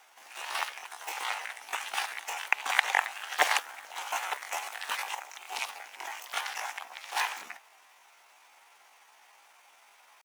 Two people walking on a gravel path.
Recorded at Wallington (National Trust property), near Rothbury, Northumberland, UK, on iPhone as video.